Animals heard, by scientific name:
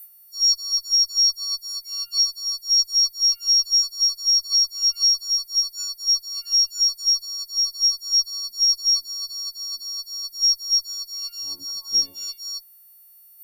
Eumodicogryllus bordigalensis